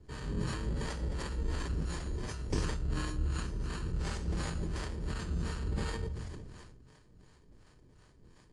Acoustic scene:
bus